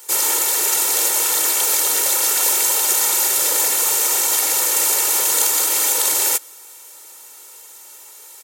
Mountain River
Noise of a small river in the mountains. Please write in the comments where you used this sound. Thanks!
creek, current, field-recording, flow, nature, river, stones, stream, water, waterfall